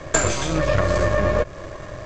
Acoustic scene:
restaurant